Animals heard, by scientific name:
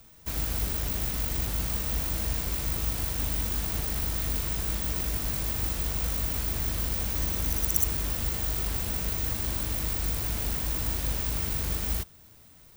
Pholidoptera littoralis